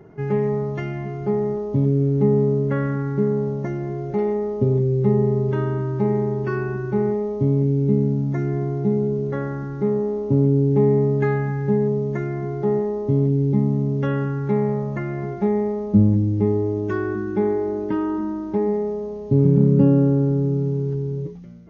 MODERATO IN C(partial)
Classical, Short, Study, Guitar